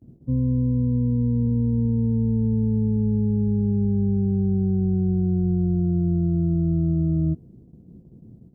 continuous glide JC Risset
Sound originally created by Jean-Claude Risset to create an auditory illusion of an endless glissendo from high to low.